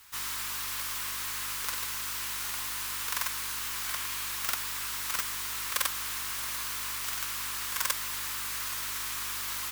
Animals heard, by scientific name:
Poecilimon zimmeri